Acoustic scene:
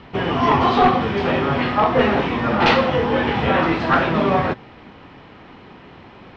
cafe